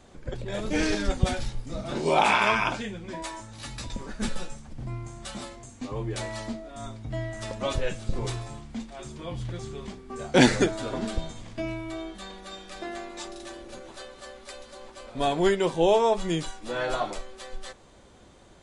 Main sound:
speech